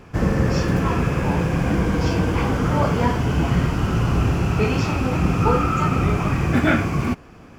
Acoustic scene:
subway